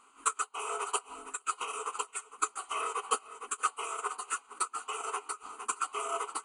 Guiro Rhythm Loop Remix
An instrument named Guiro on a Cuban rhythm mixed with different effect.
This sound come from a rhythm played by a percussionist (not a drum-machine pattern).
guiro, percussion, salsa